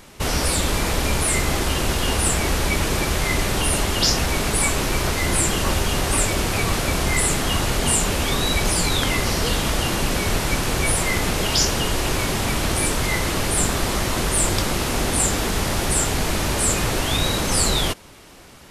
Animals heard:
Rufous-collared Sparrow, Yellow-backed Oriole